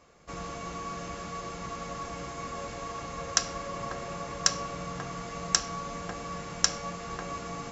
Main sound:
valve